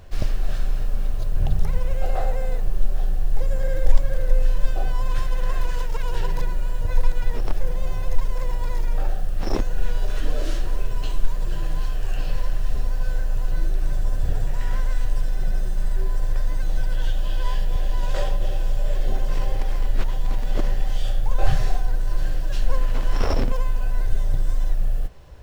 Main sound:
mosquito